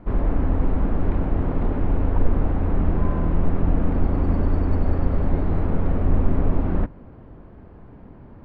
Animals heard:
Dark-eyed Junco, Hermit Thrush